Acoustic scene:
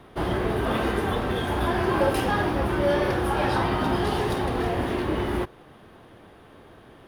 crowded indoor